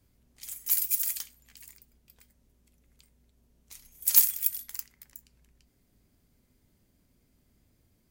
Keys Foley
Foley recording of playing with keys, and throwing them around to get the metal-to-metal sound.
clang, cling, foley, jangle, jingle, jingling, key, keychain, keyring, keys, metal